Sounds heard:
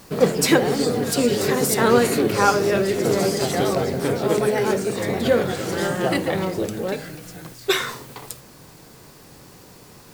chatter, conversation, human group actions, speech, human voice